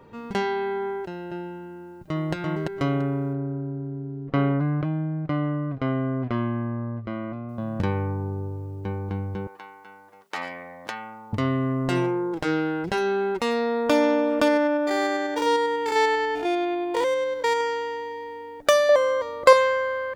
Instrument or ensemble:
acoustic guitar